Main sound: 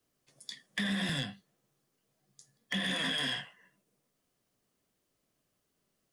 throat clearing